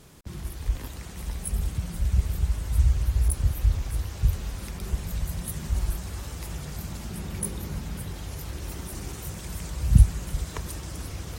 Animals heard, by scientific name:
Pholidoptera griseoaptera